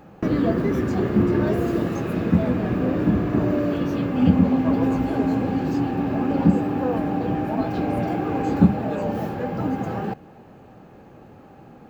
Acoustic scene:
subway